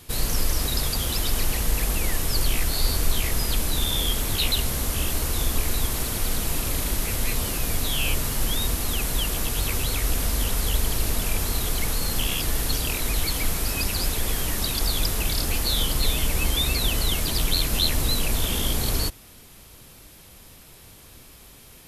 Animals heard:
Eurasian Skylark